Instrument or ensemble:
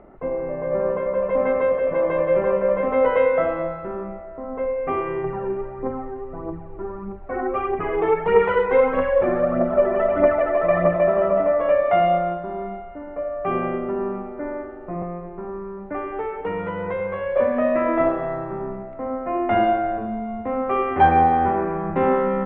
solo piano